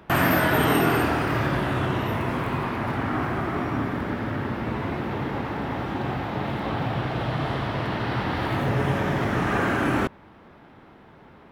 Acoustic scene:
street